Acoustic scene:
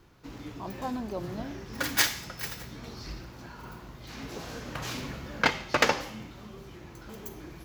restaurant